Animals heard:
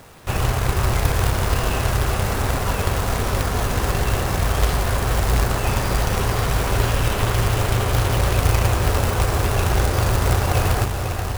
Baltimore Oriole